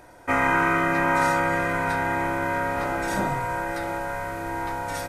OLD GRANDFATHER CLOCK
This is an 18th Century grandfather clock striking twelve. You can hear the slightly shaky mechanism as it vibrates the chimes with every tick.
12-o-clock, chimes, clock, grandfather-clock, new-years-eve